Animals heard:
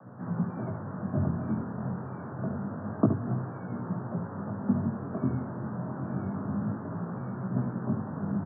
Red-cheeked Cordonbleu